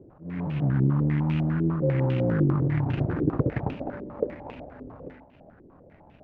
motorcycle dirt bike motocross pull up fast smooth cool kick stand down